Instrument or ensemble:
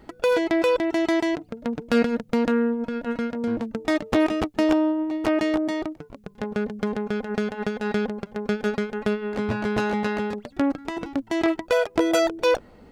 acoustic guitar